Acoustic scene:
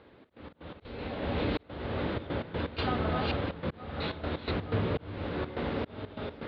restaurant